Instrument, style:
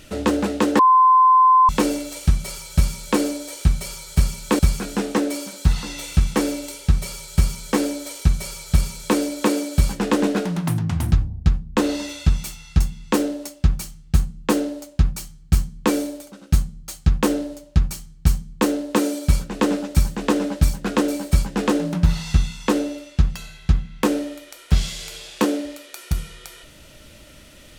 drum kit, rock